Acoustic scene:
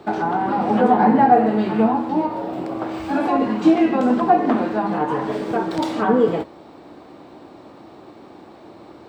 crowded indoor